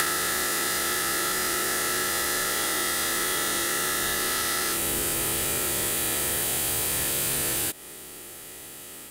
Tap water-20120409-212954
Tap water running with economizer, at different temperatures and pressures. Includes tube gurgling when turned off. Recorded with Tascam DR-40 internal mics Stereo X-Y.